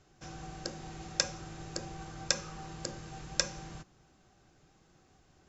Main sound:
valve